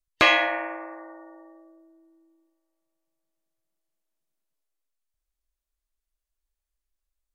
A stereo recording of a fabricated steel grille struck by a rubber mallet. Rode Nt 4 > FEL battery pre amp > Zoom H2 line in.
clang, metal, metallic, percussion, steel, stereo, xy